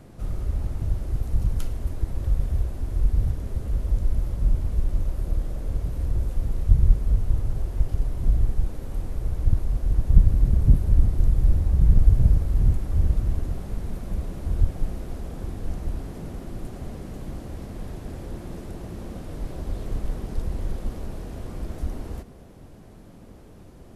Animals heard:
Canada Goose